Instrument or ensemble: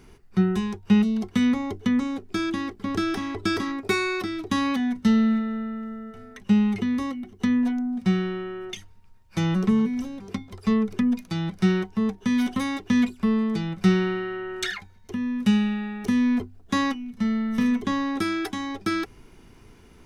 acoustic guitar